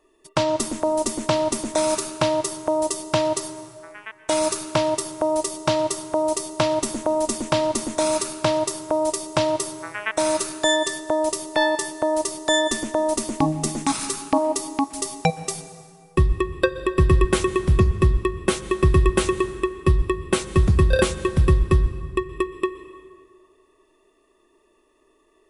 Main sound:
drums